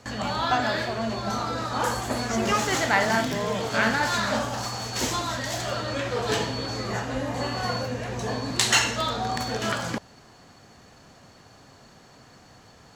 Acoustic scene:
cafe